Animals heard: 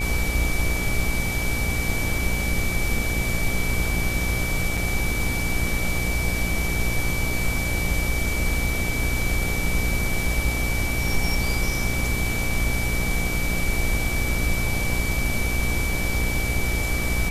Black-throated Green Warbler